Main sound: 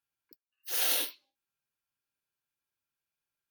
sniff